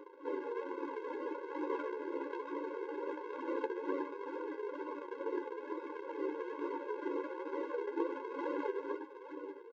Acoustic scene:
restaurant